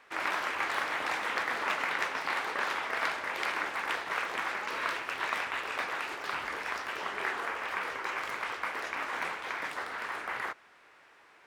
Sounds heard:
applause, cheering, human group actions